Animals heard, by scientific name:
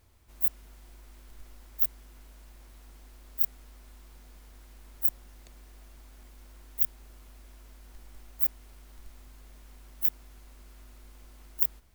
Phaneroptera falcata